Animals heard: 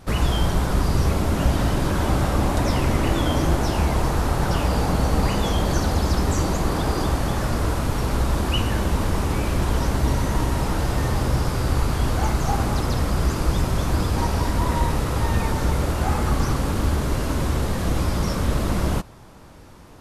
Melodious Blackbird, Squirrel Cuckoo